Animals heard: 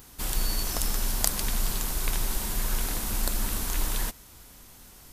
Hermit Thrush